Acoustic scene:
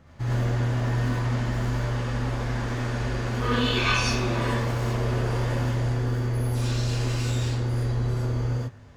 elevator